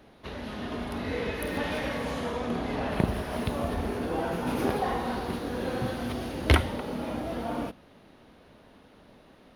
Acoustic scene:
crowded indoor